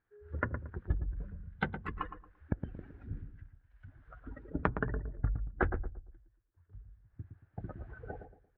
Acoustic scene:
car